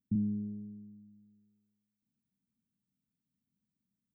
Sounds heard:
piano, keyboard (musical), musical instrument, music